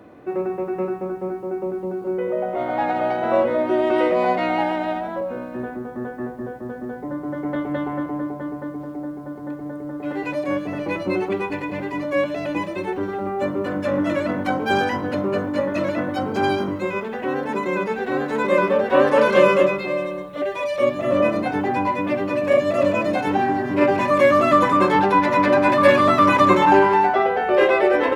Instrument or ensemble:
accompanied violin